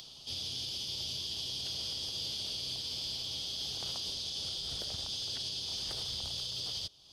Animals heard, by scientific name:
Psaltoda plaga